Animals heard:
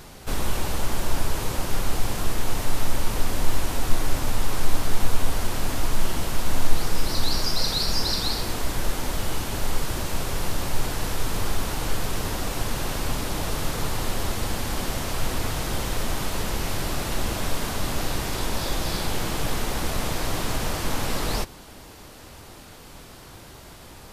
Common Yellowthroat, Ovenbird